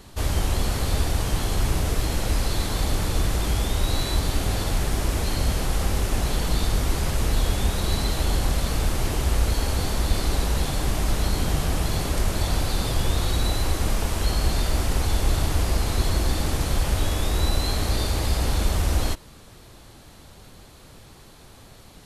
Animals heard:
Eastern Wood-Pewee